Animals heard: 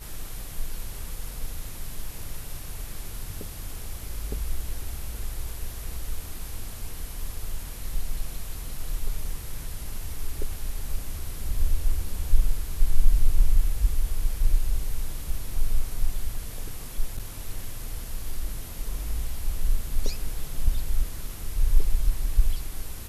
Hawaii Amakihi